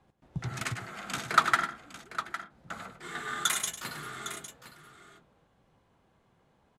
Sound Description: Put money in a parking ticket machine and printing a parking ticket
Recording Device: Zoom H2next with xy-capsule
Location: Universität zu Köln, Humanwissenschaftliche Fakultät, Herbert-Lewin-Str.
Lat: 50,9345
Lon: 6,9219
Recorded by: Sandra and edited by: Sandra and Andreas